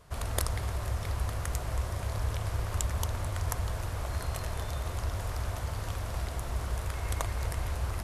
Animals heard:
Black-capped Chickadee, White-breasted Nuthatch